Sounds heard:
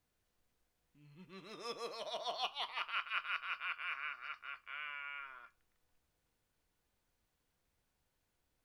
laughter, human voice